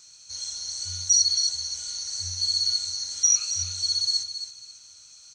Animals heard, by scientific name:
Boana albomarginata, Scinax alter